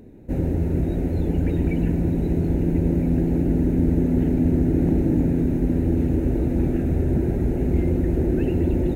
CFv1 track06
california, sherman-island, sturnella-neglecta